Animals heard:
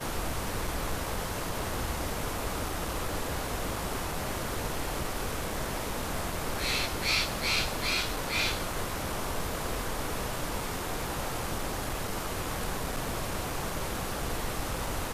Steller's Jay